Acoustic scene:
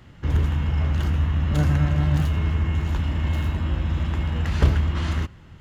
park